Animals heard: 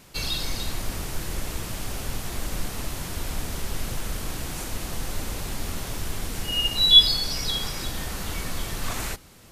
Hermit Thrush, Ovenbird